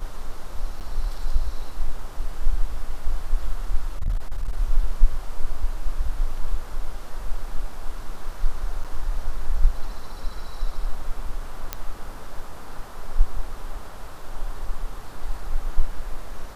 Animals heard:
Pine Warbler